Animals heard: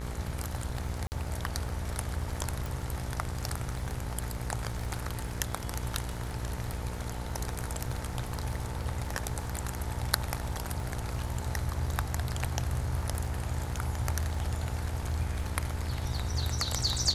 Ovenbird